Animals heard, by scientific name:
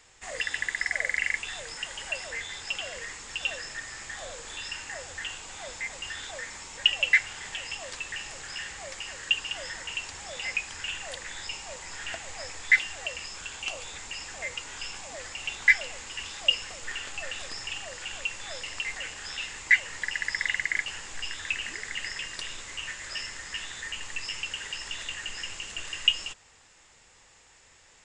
Boana bischoffi, Leptodactylus latrans, Physalaemus cuvieri, Sphaenorhynchus surdus